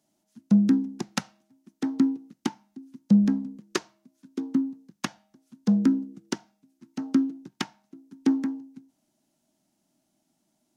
Congas simple groove 1
Some bars of conga beats, stereo separated conga and quinto, close miked. A few rolls also.
pop, beat, conga, congas, salsa